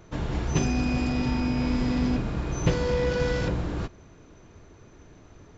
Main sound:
slide rail